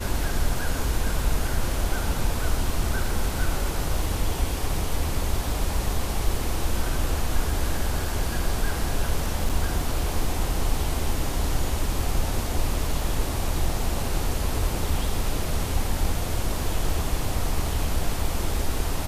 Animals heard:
American Crow